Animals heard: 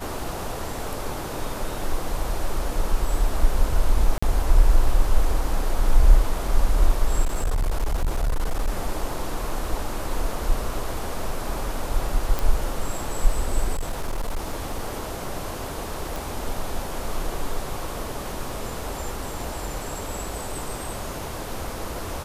Golden-crowned Kinglet, Mountain Chickadee